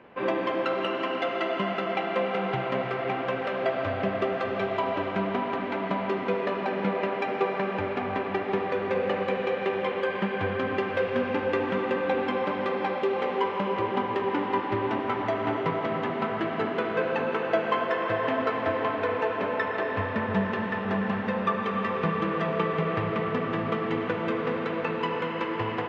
nice music played on keyboard as it is FX Arpeggiator by kris klavenes 19.11.2021
Arpeggiator, keyboard, nice-music, kris-klavenes